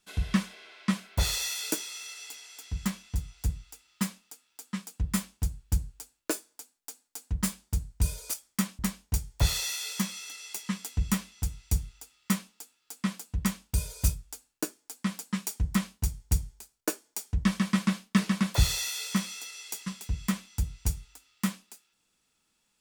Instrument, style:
drum kit, rock